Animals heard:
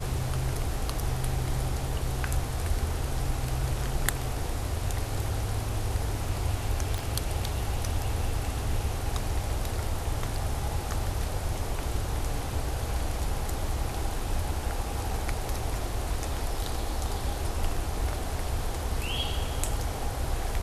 Great Crested Flycatcher